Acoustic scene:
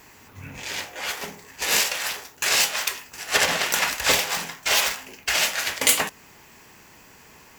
restroom